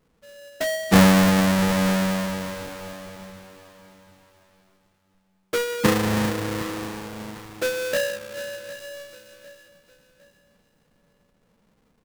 relaxation music #20
Relaxation Music for multiple purposes created by using a synthesizer and recorded with Magix studio.
relaxation, meditative, meditation, harp, relaxing, slow